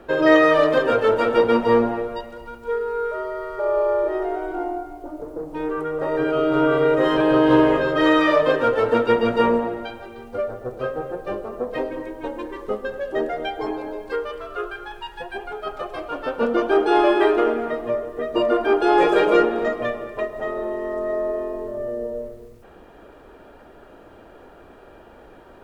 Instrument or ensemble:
wind octet